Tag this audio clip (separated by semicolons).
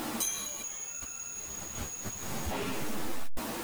field-recording; chime; spanner